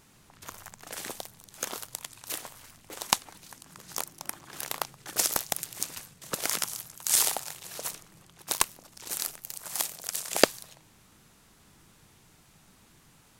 Footsteps on Dry Leaves, Grass, and Tarmac (Cornwall, UK)
This a spare recording from a short film I was making. It's a stereos track but all sounds are recorded to the left channel. This was recorded on a ZOOM H4N and a Sennheiser ME67. This sound is me walking on several surfaces near a stream in Cornwall, UK. I walk in a woodland first, then on a road, then by a stream.
footstep, footsteps, leaves, river, walking